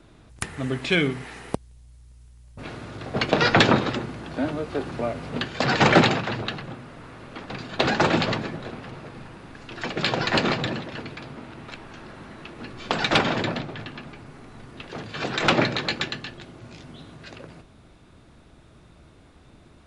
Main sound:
lawn mower